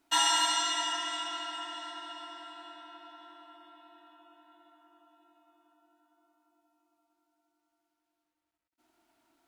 SC08inZilEFX1-Bw-v10
A 1-shot sample taken of an 8-inch diameter Zildjian EFX#1 Bell/Splash cymbal, recorded with an MXL 603 close-mic
and two Peavey electret condenser microphones in an XY pair.
Notes for samples in this pack:
Playing style:
Bl = Bell Strike
Bw = Bow Strike
Ed = Edge Strike